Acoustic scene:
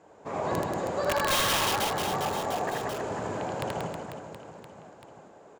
park